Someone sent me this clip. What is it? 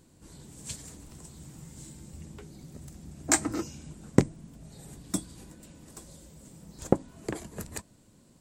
morgenstemning juni
Morning on the balcony. Uncut. A bit of rumble in the beginning :)
ambience, recording, background-sound, ambient, Field, atmosphere